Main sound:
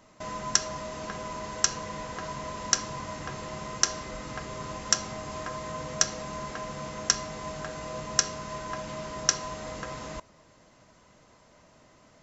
valve